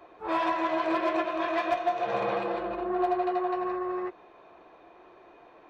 Heavy wrought-iron cemetery gate opening. Short sample of the shivery, warbling groaning sound of the hinges as the gate is moved. Field recording which has been processed (trimmed and normalized).
gate, hinges, groan, squeak, iron, creak, metal, warble